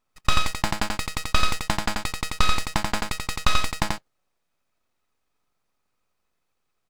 pss-130 rhythm slow rock
A loop of the slow rock rhythm from a Yamaha PSS-130 toy keyboard. Recorded at default tempo with a CAD GXL1200 condenser mic.